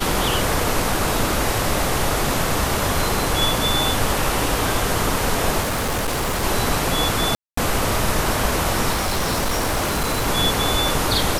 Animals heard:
Fox Sparrow, Mountain Chickadee